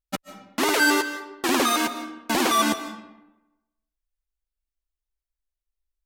Arpeggiated Bleep Sequence
This short melodic sequence was made using NI Massive and is constructed of a simple arpeggio pattern at 140bpm.
bleeps, synthesis, game, arps, massive, oldschool, FX, sounddesign, 140bpm, retro, arpeggio, bleep, 140